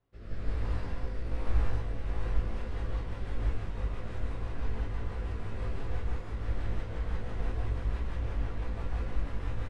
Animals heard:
Orange-crowned Warbler